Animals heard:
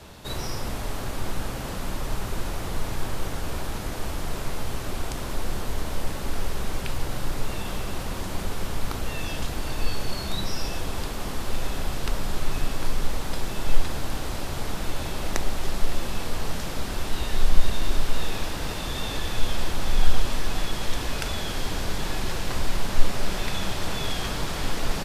Black-throated Green Warbler, Blue Jay